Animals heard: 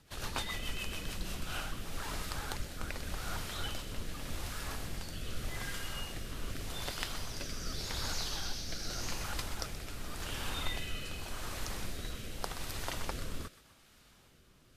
Black-throated Blue Warbler, Chestnut-sided Warbler, Unknown, Wood Thrush